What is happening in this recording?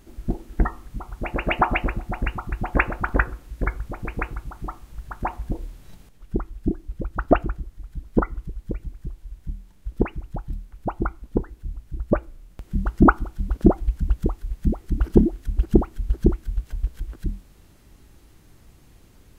Wobbly Plastic Disk
Wobble sounds made by a DVD.
Recorded with a Zoom H2. Edited with Audacity.
Plaintext:
HTML: